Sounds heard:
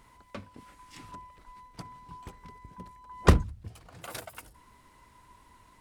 slam, engine starting, engine, door, domestic sounds and home sounds